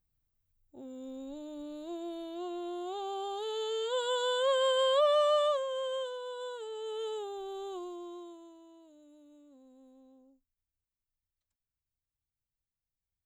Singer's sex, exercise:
female, scales